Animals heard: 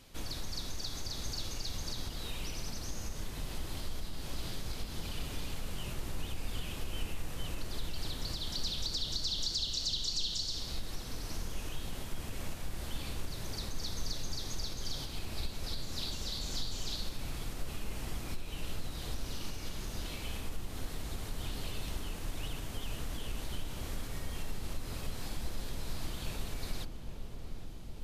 American Robin, Black-throated Blue Warbler, Ovenbird, Red-eyed Vireo, Scarlet Tanager, Wood Thrush